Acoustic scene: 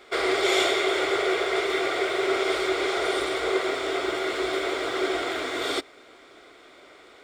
subway